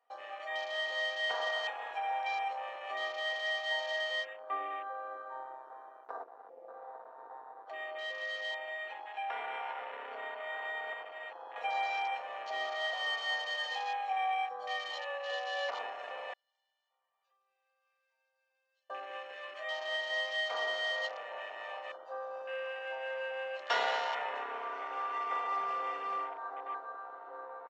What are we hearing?
Dulcet flute - Music track
Dulcet flute.
Synths:Ableton live,Kontakt.